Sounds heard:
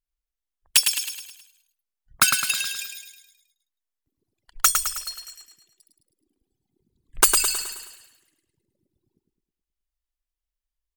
shatter, glass